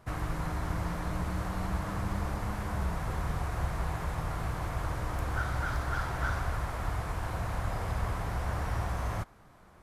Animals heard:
American Crow